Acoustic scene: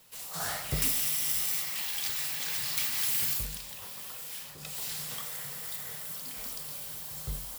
restroom